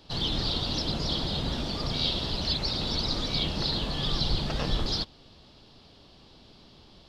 02.Sparrows-in-a-Barn
Recording of sparrows in and outside the barn. Seagulls, crows and pheasant in a background. Sound fades to the inside of the barn in the middle of the track and then fades out again to the a outside.
barn, birds, birdsong, field, field-recording, sparrow